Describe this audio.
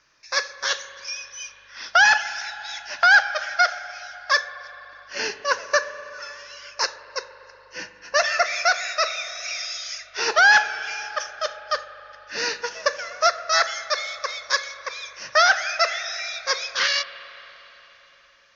hard or stupid laughing but real
laugh, laughing, laughter